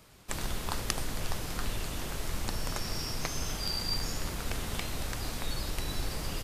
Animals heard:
Black-throated Green Warbler, Winter Wren